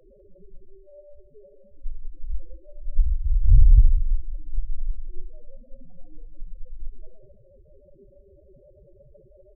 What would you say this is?
Lisbon's street 1
was walking down the Lisbon's street with recorded Zoom.
ambient, city, street